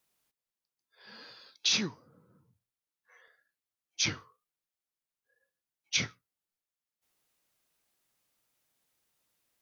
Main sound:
sneeze